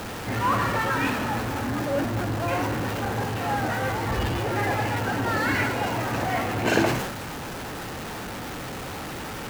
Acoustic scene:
park